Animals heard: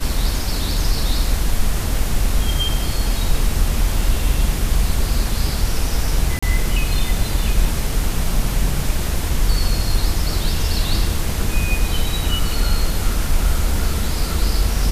American Crow, Common Yellowthroat, Hermit Thrush, Northern Parula, Red-winged Blackbird